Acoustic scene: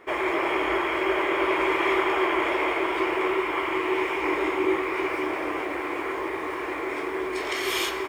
car